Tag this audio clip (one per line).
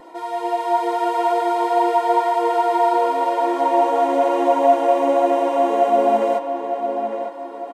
unison
ambiance
top
pretty
church
voices
ambient
cinematic
mystic
grand
texture
haunted
reverberated
dramatic
soundtrack
creepy
scary
atmosphere
moment
chorus
ghost
strange
sinister
choir
synthetizer
reverb
rising
synth
anxious